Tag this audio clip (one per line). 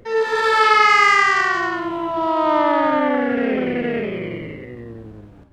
voice
stretch